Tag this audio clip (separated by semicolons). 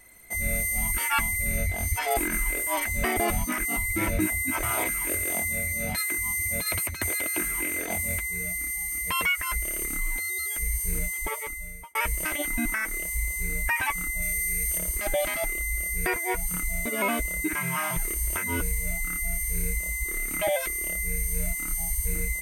spaceship; signal; space; sci-fi; soundesign; commnication; computing; ufo; alien; radio; transmission; retro